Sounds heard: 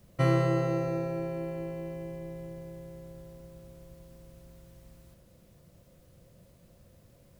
acoustic guitar, strum, guitar, plucked string instrument, musical instrument, music